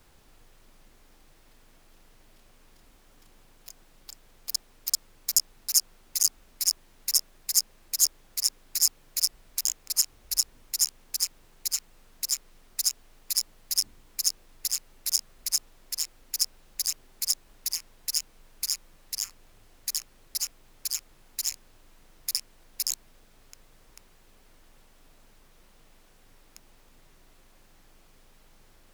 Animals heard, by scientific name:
Thyreonotus corsicus